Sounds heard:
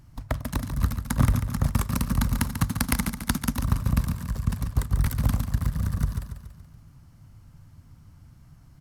computer keyboard, typing, domestic sounds and home sounds